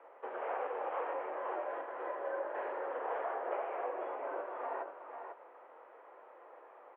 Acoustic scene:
cafe